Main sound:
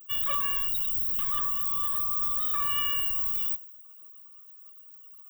mosquito